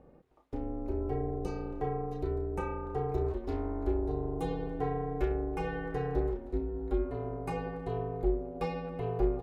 3 Chords by Classical Guitar
This is the sequence with 3 chords on classic acoustic nylon-string guitar, playing by arpeggio, gently and quilty. Minor sentimental mood. Clean signal, without reverb or another different effect.
Chords, quilty, arpeggio, nylon, clean, acoustic, classic, guitar, chord, animato, sentimental, atmosphere, gently, minor